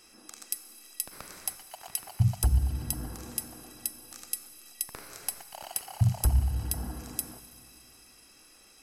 Percusive loop at 126 BPM made in Live 8